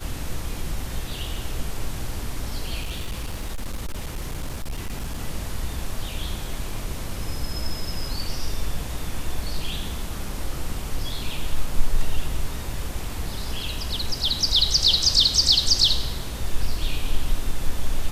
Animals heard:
Black-throated Green Warbler, Ovenbird, Red-eyed Vireo